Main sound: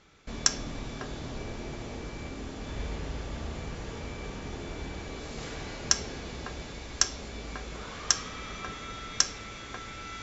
valve